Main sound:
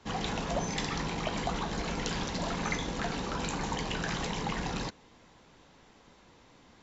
pump